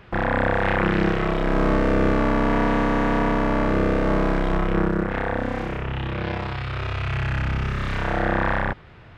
A biggle sound for urrz. Yr urrz. A biggle crunchy soul smeltin bass cronk for yr urrz.